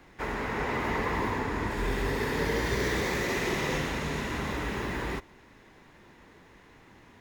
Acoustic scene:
street